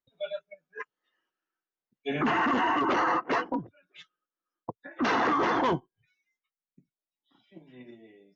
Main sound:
cough